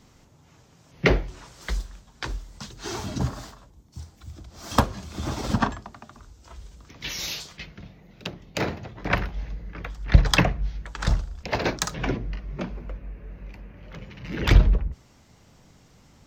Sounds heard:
footsteps, wardrobe drawer open close, window open close